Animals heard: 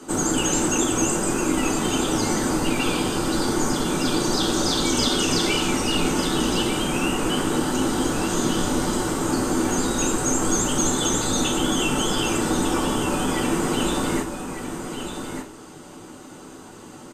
Black-and-white Warbler, Ovenbird, Red-eyed Vireo, Rose-breasted Grosbeak, Veery